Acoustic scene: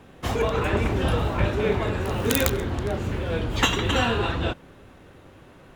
restaurant